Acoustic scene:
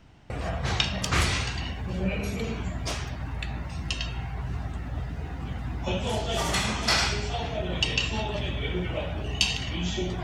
restaurant